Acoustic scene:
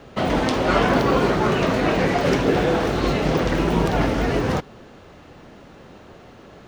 subway station